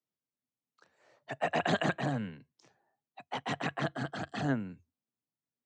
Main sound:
throat clearing